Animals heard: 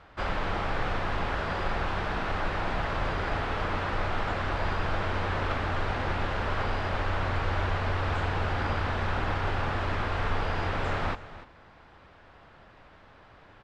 Rufous-capped Warbler